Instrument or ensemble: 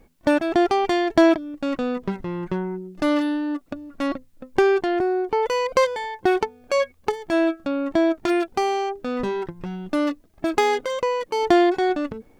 acoustic guitar